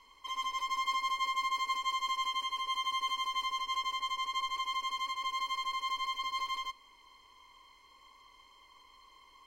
violin tremolo C5
violin, tremolo